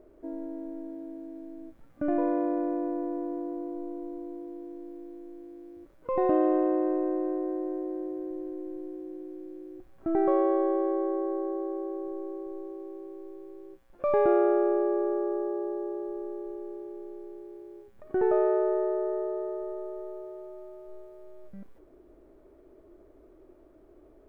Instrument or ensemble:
electric guitar